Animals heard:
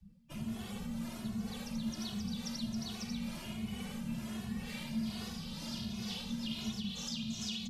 American Robin, Ovenbird, Red-eyed Vireo